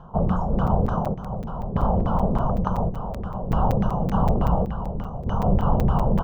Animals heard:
Rufous-capped Warbler